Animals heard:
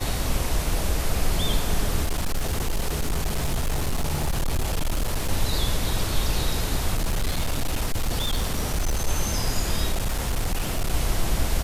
Black-throated Green Warbler, Hermit Thrush, Ovenbird, Red-eyed Vireo